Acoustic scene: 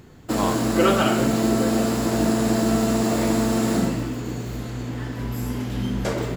cafe